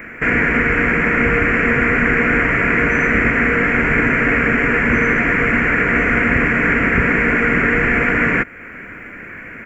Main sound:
fan